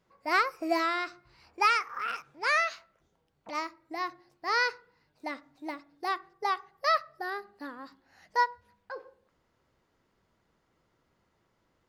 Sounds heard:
singing, human voice